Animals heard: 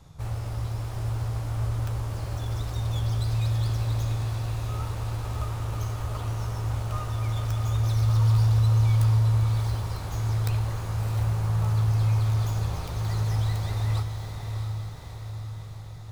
American Goldfinch, Canada Goose, Downy Woodpecker, Gray Catbird, Swamp Sparrow, White-breasted Nuthatch